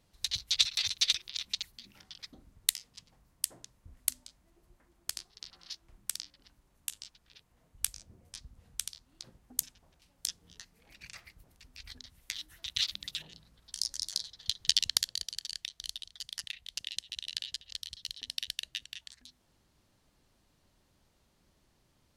Here are the sounds recorded from various objects.
ball, france, lapoterie, mysounds, rennes